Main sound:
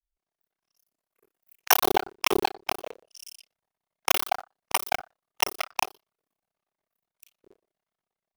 cough